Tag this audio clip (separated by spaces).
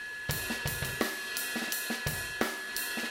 16 drum